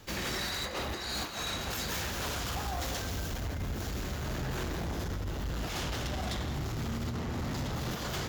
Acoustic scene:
residential area